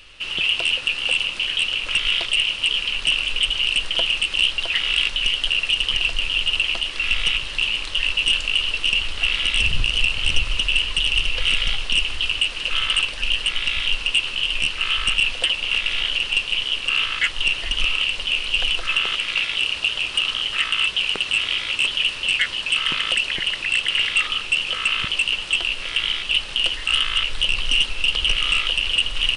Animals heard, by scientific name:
Boana bischoffi, Scinax perereca, Sphaenorhynchus surdus